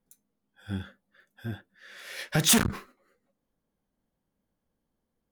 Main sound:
sneeze